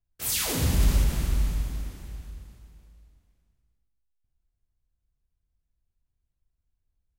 Same as LaserRocket, with more bass. Created with Adobe Audition. See LaserRocket for more info
alien, explosion, future, synthetic